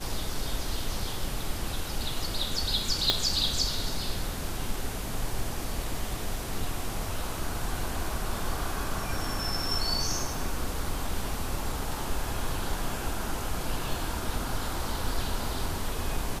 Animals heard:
Black-throated Green Warbler, Ovenbird